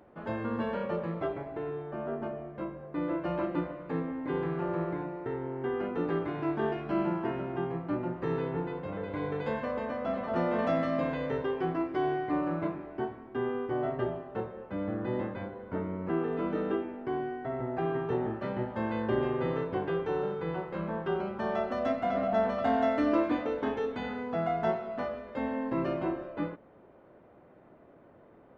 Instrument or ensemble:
solo piano